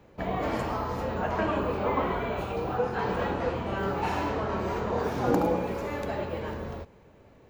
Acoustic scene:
cafe